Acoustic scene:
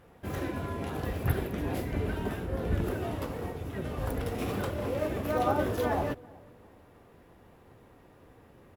crowded indoor